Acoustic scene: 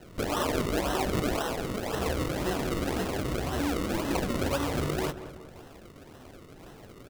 crowded indoor